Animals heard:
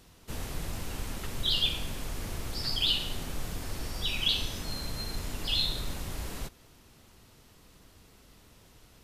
Black-throated Green Warbler, Red-eyed Vireo